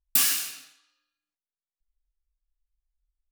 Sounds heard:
hi-hat, cymbal, percussion, musical instrument, music